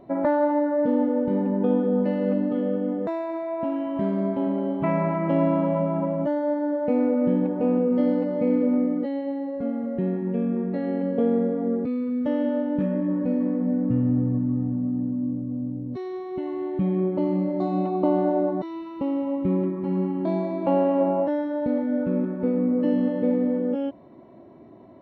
STUDY IN B MINOR-SLO (FS)
Recorded with my Epi SG through the Focusrite interface and Walrus Slo pedal on dream setting. Edited with Reaper and thanks to Kenny Gioia for the tips. Thanks. :-)
SETTING, GUITAR, DREAM, SLO, PEDAL